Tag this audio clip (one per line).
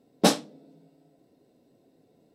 dataset
drums
drumset
sample
Sennheiser-e945
snare
snare-drum